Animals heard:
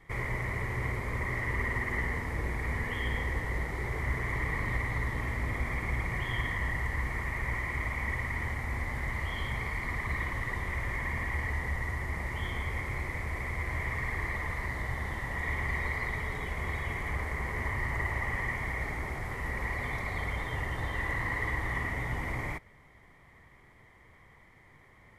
Veery